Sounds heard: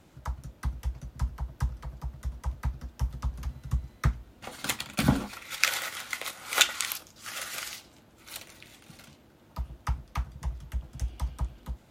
keyboard typing